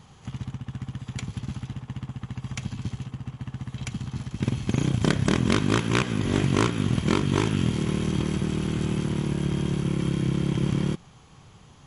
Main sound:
motorcycle